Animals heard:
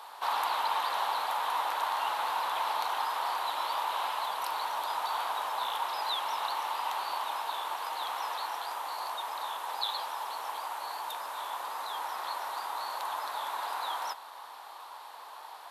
Eurasian Skylark